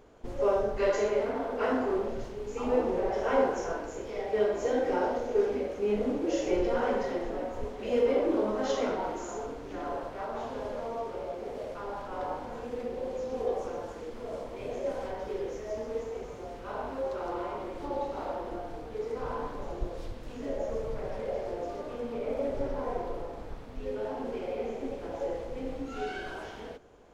railwaystation SR001F
I recorded this track on a frosty morning on Hanover railway station. This recording was done with a Zoom H2 recorder. The most unusual feature of the H2 is its triple quadruple mic capsule, which enables various types of surround recordings, including a matrixed format that stores 360° information into four tracks for later extraction into 5.1. This is the front microphone track. With a tool it is possible to convert the H2 quad recordings into six channels, according to 5.1 SMPTE/ITU standard.
field-recording, railway, surround, h2, railwaystation